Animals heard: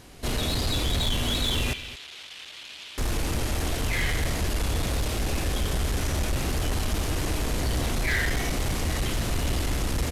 Veery